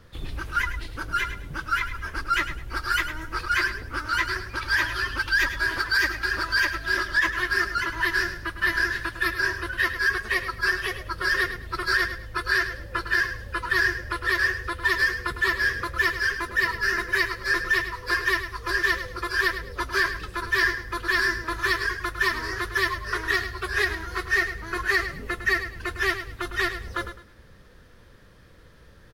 Birds in a zoo
A group of helmeted guineafowls calling loudly in a zoo. Recorded with an Olympus LS-14.
field-recording, animals